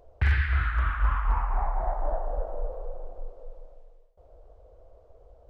Descending space echo
A descending electronical echo
effect, space, Echo